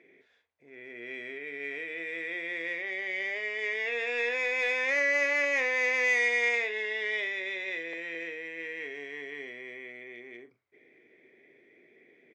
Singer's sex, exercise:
male, scales